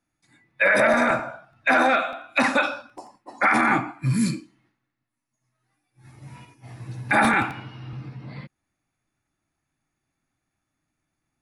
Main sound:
cough